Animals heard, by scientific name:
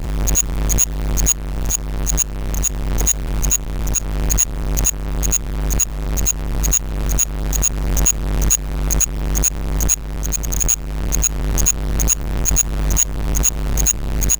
Zvenella geniculata